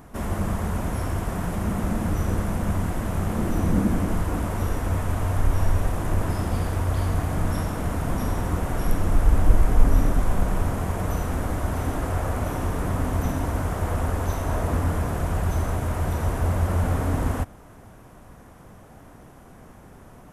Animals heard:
Hairy Woodpecker